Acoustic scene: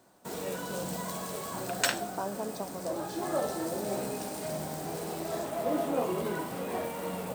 restaurant